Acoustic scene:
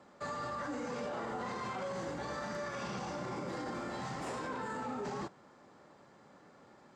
restaurant